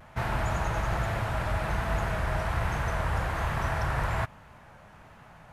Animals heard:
Black-capped Chickadee